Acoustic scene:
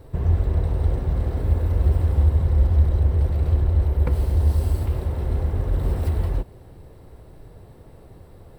car